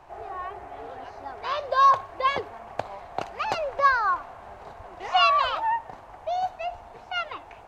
08092014 Torzym train sound
Fieldrecording made during field pilot reseach (Moving modernization
project conducted in the Department of Ethnology and Cultural
Anthropology at Adam Mickiewicz University in Poznan by Agata Stanisz
and Waldemar Kuligowski). Ambience of
the center of Torzym (Lubusz) near of the national road no. 92. In the background the sound of passing by train.
Recordist: Robert Rydzewski. Editor: Agata Stanisz. Recorder:
Zoom h4n with shotgun.
train, lubusz, traffic, fieldrecording